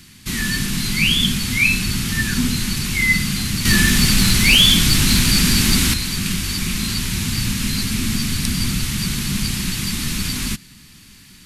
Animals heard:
Yellow-backed Oriole